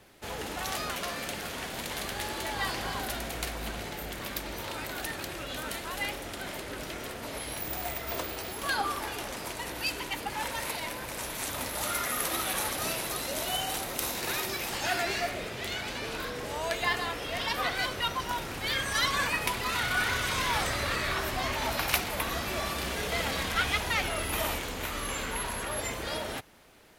playground active bright children playing with rolling planks with passing cars and spanish voices Madrid, Spain